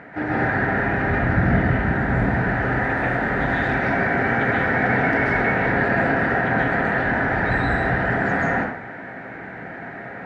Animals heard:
Common Grackle, Tufted Titmouse, White-breasted Nuthatch